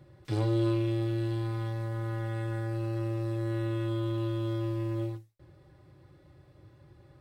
Wrapping paper center tube, blown perpendicular to true north at a 47 degree rising angle recorded direct to PC via cheap realistic dynamic mic with one eye closed at 71 degrees Fahrenheit.
cardboard, didj, doot, horn, trumpet, tube